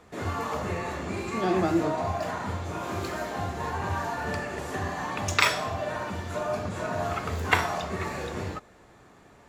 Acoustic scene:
restaurant